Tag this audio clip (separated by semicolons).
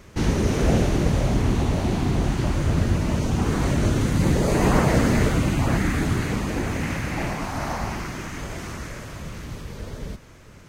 ocean; waves; field-recording; water